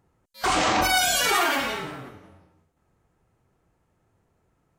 Strange sound with a glassy, tingly kind of reverb tail.
Maybe useful as it is for special effects, but most likely to be useful if processed further or blended dwith other sounds.
This is how this sound was created.
The input from a cheap webmic is put through a gate and then reverb before being fed into SlickSlack (an audio triggered synth by RunBeerRun), and then subject to Live's own bit and samplerate reduction effect and from there fed to DtBlkFx and delay.
At this point the signal is split and is sent both to the sound output and also fed back onto SlickSlack.
SlickSlack, FX, feedback-loop, special-effects, raw-material, audio-triggered-synth, RunBeerRun, Ableton-Live